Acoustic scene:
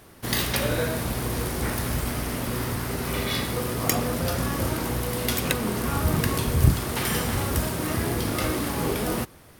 restaurant